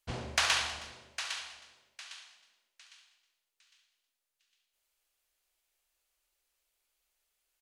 marblealcovesuper50scanyon
Impulse responses recorded while walking around downtown with a cap gun, a few party poppers, and the DS-40. Most have a clean (raw) version and a noise reduced version. Some have different edit versions.
convolution, impulse, ir, response, reverb